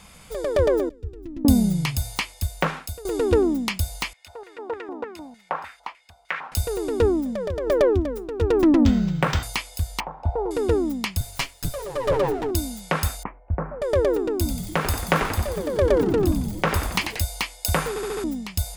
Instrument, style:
drum kit, latin